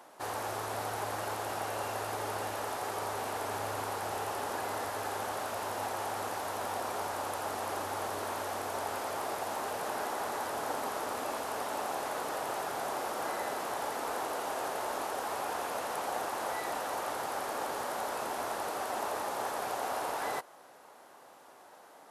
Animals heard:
Ring-billed Gull